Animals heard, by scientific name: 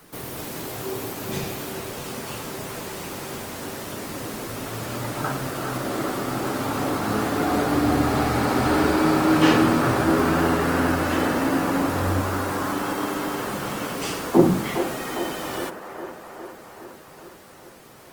Platycleis escalerai